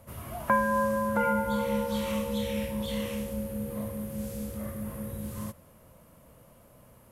Playing with bells in a buddhist temple
Recorded myself playing with temple bells in front of a buddhist temple.
In the town of Chiang Rai, North-Thailand.
Ambiance of birds, crickets and monk sweeping the courtyard.
Recorded with a Sony PCM D100, built-in mics.
Rai, Crickets, Monk, Bells, Meditation, Nature, Zen, Thailand, Buddhist, Chiang, Temple